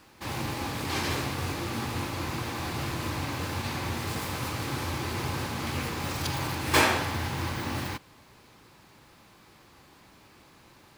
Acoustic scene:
restaurant